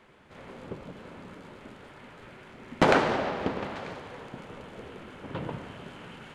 outdoors, new years eve at midnight: church bells, fireworks, people